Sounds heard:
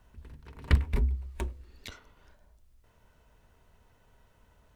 rattle, breathing, respiratory sounds